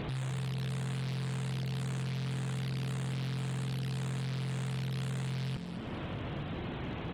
Detuned Sawtooths C1
Detuned sawtooths good to make bass sounds
Sylenth1, 128, Detuned, C1, Sawtooths